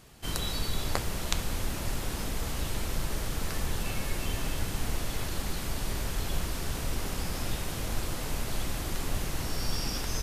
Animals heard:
Black-throated Green Warbler, Hermit Thrush